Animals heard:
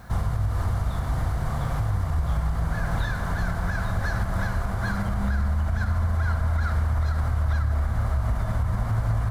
American Crow